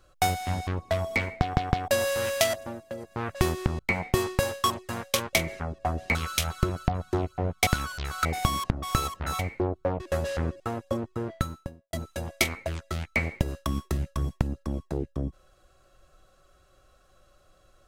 Mediso Vate
60bpm, Gb, mixolydian